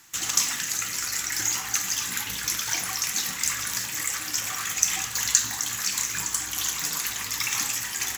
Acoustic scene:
restroom